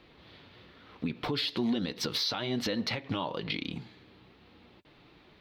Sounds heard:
male speech and man speaking, speech, human voice